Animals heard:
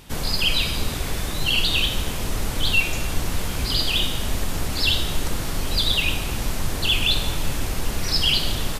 Eastern Wood pewee, Red-eyed Vireo